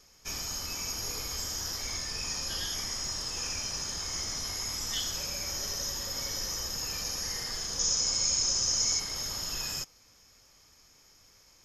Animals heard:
Amazonian Motmot, Hauxwell's Thrush